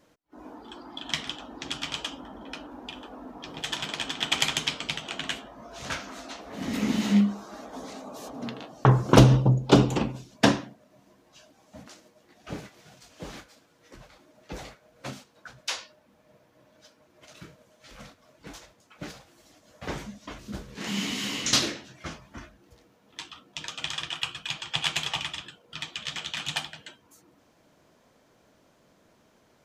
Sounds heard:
footsteps, keyboard typing, light switch, window open close